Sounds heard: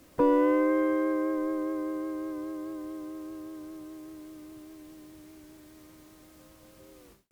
guitar, plucked string instrument, musical instrument, music